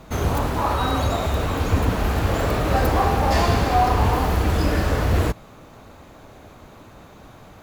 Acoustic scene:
subway station